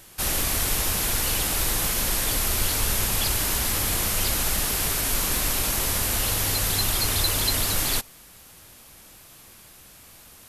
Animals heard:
Hawaii Amakihi, House Finch